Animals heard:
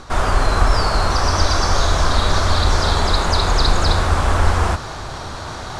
Black-throated Blue Warbler, Ovenbird, Red-eyed Vireo